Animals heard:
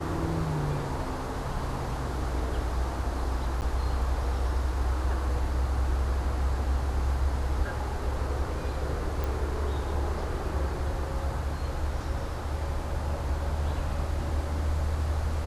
Eastern Towhee, Gray Catbird